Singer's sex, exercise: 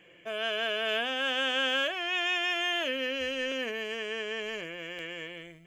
male, arpeggios